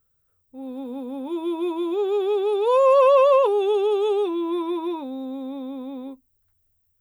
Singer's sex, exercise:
female, arpeggios